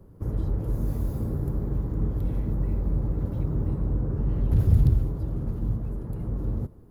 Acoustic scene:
car